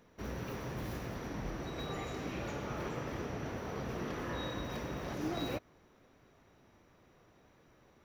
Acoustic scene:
subway station